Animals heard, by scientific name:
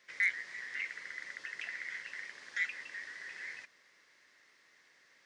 Boana bischoffi, Sphaenorhynchus surdus